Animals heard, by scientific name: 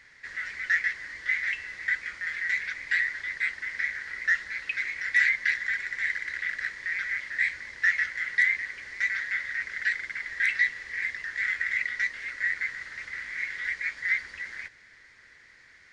Boana bischoffi, Sphaenorhynchus surdus